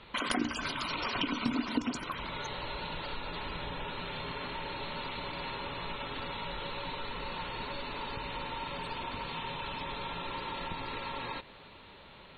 Toilet Flush Tank Fill
Toilet flushing tank filling to shut-off
flush, noise, toilet, water